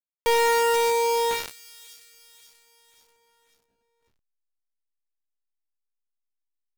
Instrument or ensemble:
harpsichord